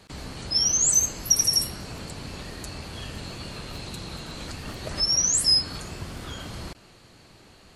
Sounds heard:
chirp and tweet, bird vocalization and bird call and bird song, bird, wild animals, animal